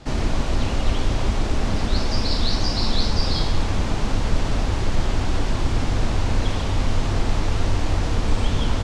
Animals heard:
Blue-headed Vireo, Common Yellowthroat